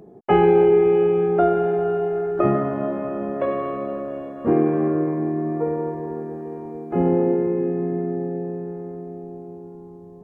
A melancholy phrase ending in sorrow.